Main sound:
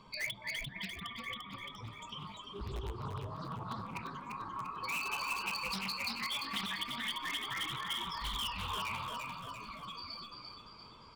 bird chirp